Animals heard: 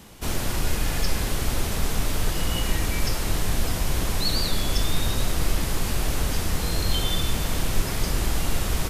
Eastern Wood pewee, Wood Thrush